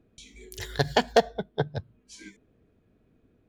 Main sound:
laughter